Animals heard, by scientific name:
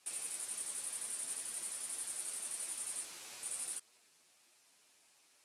Tettigonia viridissima